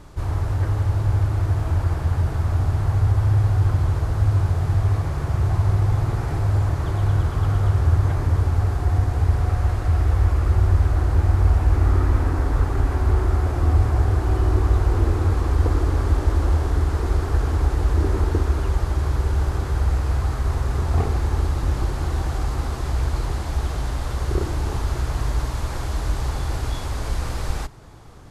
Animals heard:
Song Sparrow